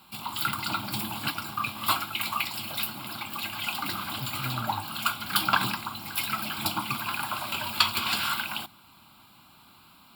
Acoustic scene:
kitchen